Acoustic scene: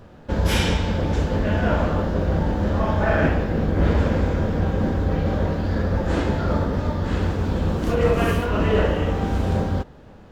crowded indoor